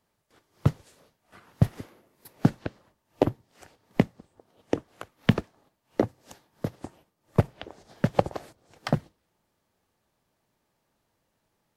Realistic Footsteps
heres some generic footstep sounds i recorded, enjoy guys
recorded with Sony HDR PJ260V then edited using Audacity
steps, step, floor, field-recording, walk, footstep, ground, feet, walking, shoe, shoes, footsteps, sound, foley, foot